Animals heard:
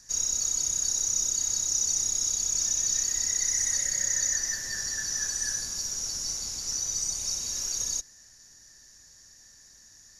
Buff-throated Woodcreeper, Gray-fronted Dove, Plain-winged Antshrike